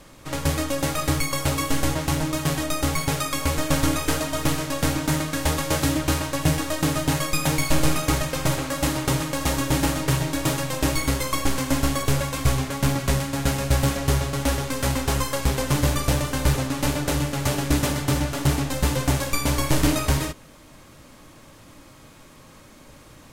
Music was created for the scifi genre, mainly cyberpunk or similar sounds to the movie TRON.
cyberpunk, futuristic, scifi